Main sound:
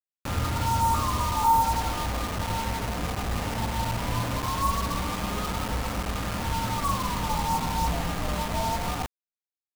siren